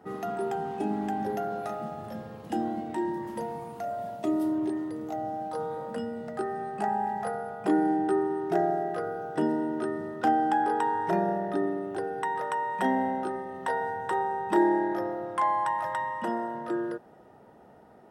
Tokyo - Music Box
Reasonably close up recording of a music box in a shopping mall. Way less room noise in the second half. Recorded in May 2008 using a Zoom H4. Unprocessed apart from a low frequency cut.
box, field-recording, h4, japan, music, tokyo, zoom